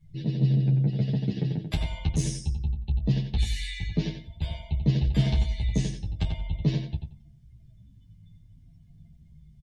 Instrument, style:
drum kit, blues